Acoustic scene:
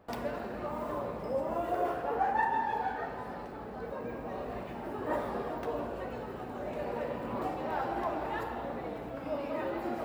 cafe